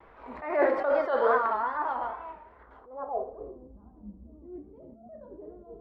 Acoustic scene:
park